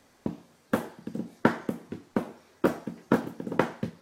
cedar chest 01 126bpm
This is a sample of me banging on a cedar chest in my living room. I recorded this sample using the Voice Memos app on my iPhone 4.